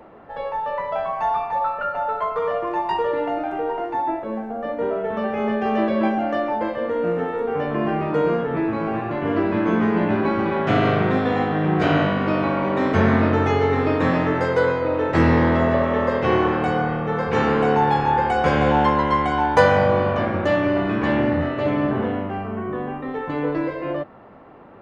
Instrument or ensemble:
solo piano